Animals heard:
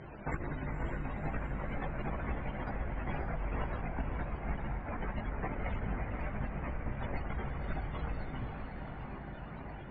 Ovenbird